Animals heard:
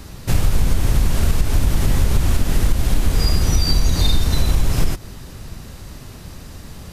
Hermit Thrush, Winter Wren